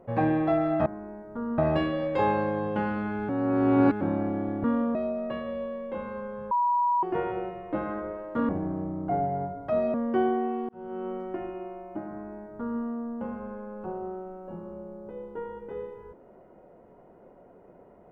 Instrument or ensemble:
solo piano